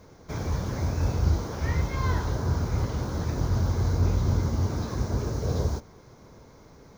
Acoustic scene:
park